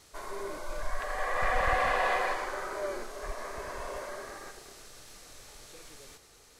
Howler monkeys recorded in the jungle in Polenque, Chiapas, Mexico. Sorry but I haven't processed these files at all. Some of these are with the mics in a 90degree X-Y config and some in a 120degree X-Y config.